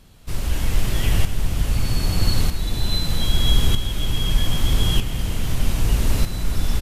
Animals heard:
Black-capped Chickadee, Black-throated Blue Warbler, Veery, White-throated Sparrow